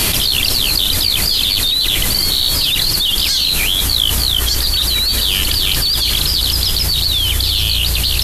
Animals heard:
Eurasian Skylark, Hawaii Amakihi